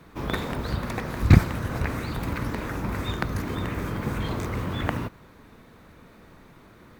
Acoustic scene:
residential area